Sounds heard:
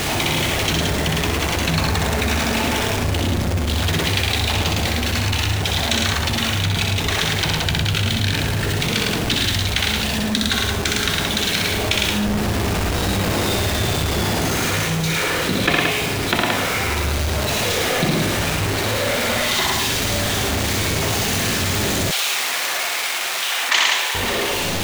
keyboard typing, wardrobe drawer open close, window open close